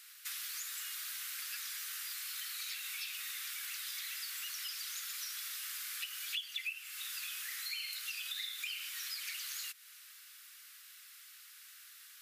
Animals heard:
Common Bulbul, White-browed Robin-Chat